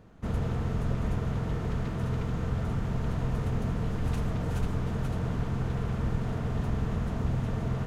Thailand truck van int driving consistent fast speed boomy tone
Thailand, driving, truck, int, van, fast, field-recording